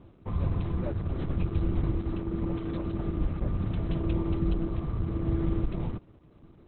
LandingDomodedovo-Short
Atmosphere in the plane. Landing in the Domodedovo. Short version.
Date: 2016.03.07
Recorder: Tascam DR-40